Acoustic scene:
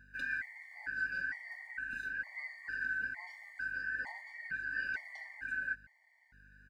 crowded indoor